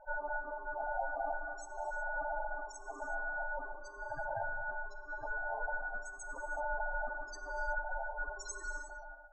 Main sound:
slide rail